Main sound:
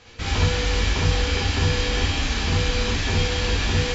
slide rail